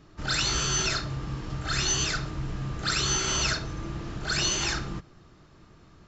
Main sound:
slide rail